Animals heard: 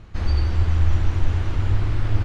Black-throated Blue Warbler, Winter Wren